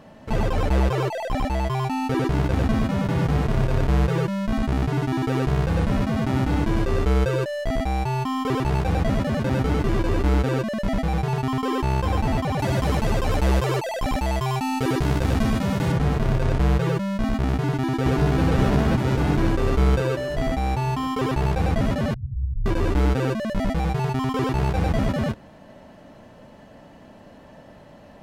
My Arcade
chiptune melody done with Beepbox and Wavepad sound editor for Arcade type
games if desire.
Arcade, chiptune, computer, robot